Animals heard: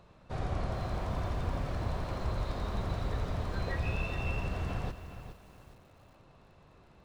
Red-winged Blackbird